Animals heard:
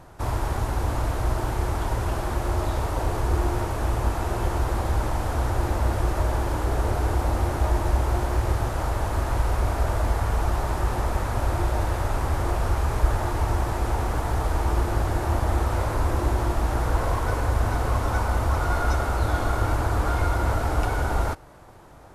Canada Goose